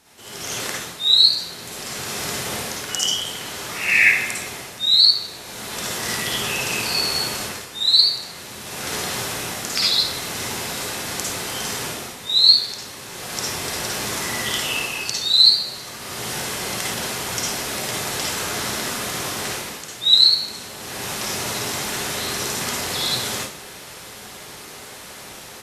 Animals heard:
Apapane, Hawaii Akepa, Iiwi, Omao